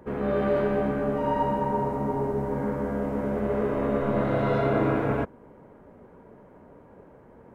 piano impression1
This is a clustered piano-sounds file to show what one could do just by clustering normal, reversed and partly played detuned piano-samples.Great sound to create 'horror' atmospheres.
clustered, creepy, detuned, eery, filmic, horror, impression, instrumental, music, piano, piano-preview, preview, sound-track, soundtrack, tension